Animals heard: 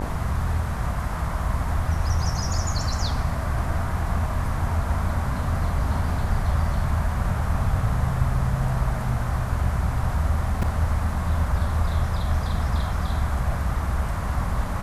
Chestnut-sided Warbler, Ovenbird